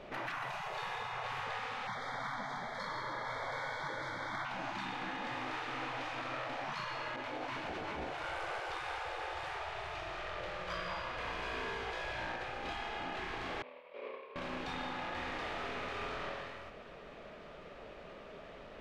A seamless loop from my collab entry for Dare 32 while it is still work-in-progress.
Created in Ableton Live. Volume envelope applied in Audacity to correct volume balance.
Using the following sounds:
- From Thalamus sample library
Clicks & Keys_Clavicordio - String effect 9
- From Luckilittleraven
Didgeridoo samples